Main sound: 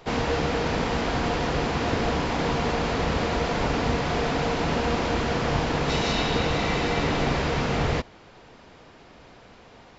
fan